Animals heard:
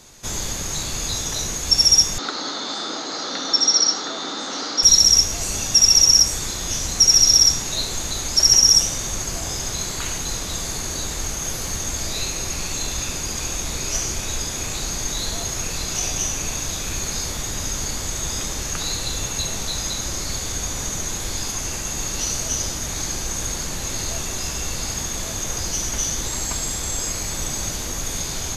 unidentified bird